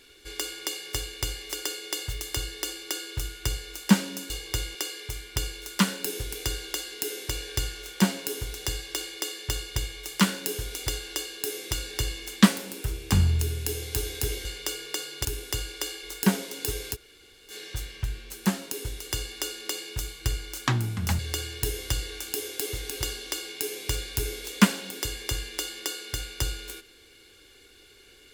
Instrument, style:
drum kit, latin